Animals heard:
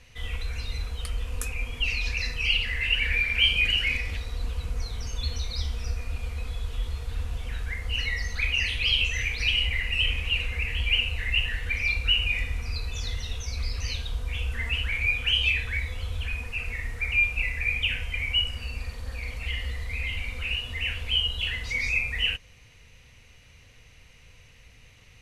Hawaii Amakihi, Hawaii Creeper, Red-billed Leiothrix